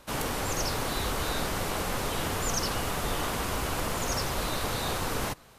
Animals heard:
Mountain Chickadee, Mountain Quail